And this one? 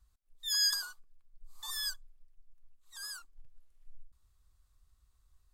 whistle grass
Whistle with a blade of grass.
A piece of grass is lying between two thumbs and blowing!
nature, whistlereed-instrument